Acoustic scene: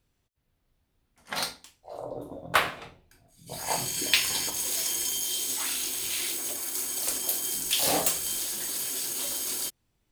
restroom